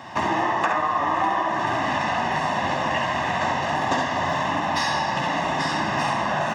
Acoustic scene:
subway station